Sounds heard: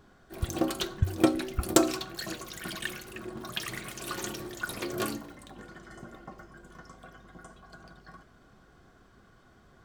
sink (filling or washing), water tap and faucet, domestic sounds and home sounds